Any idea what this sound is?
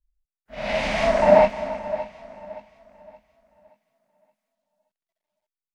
electronic synth made with Massive by Voodoom Production